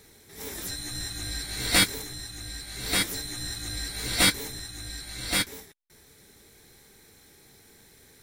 machine-short-01
A synthesized, digital oneshot - whirring into a hit. Looped and overlapping.
additive, machine, mechanics, robot, synth